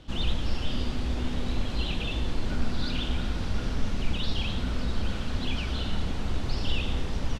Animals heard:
American Crow, Eastern Wood pewee, Red-eyed Vireo